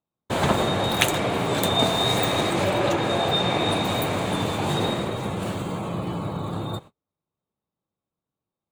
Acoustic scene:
elevator